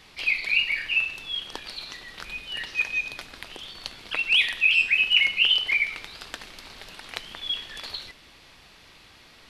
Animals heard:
Iiwi, Red-billed Leiothrix